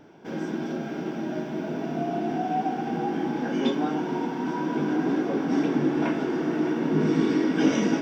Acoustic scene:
subway